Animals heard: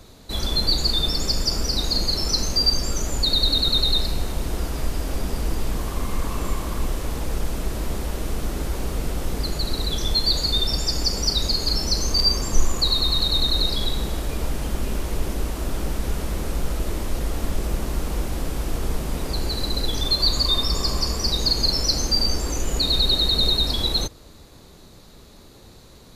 American Crow, Brown Creeper, Hairy Woodpecker, Hermit Thrush, Winter Wren